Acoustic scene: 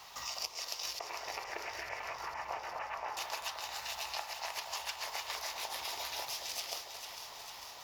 restroom